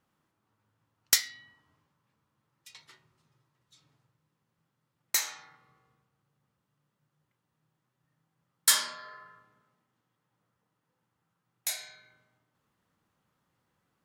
clang metal (hit)
Various metal hits, (clang) with an aluminium strip